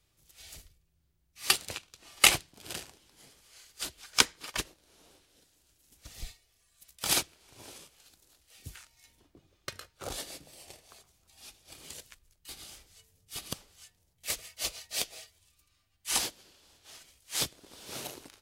Natural Sandy Soil Dirt Spade Shovel Digging Scraping
Shovel digging around in sandy dirt. Great for grave digging scenes. Also includes some falling dirt sounds.
sfx, soundeffects, sound, fx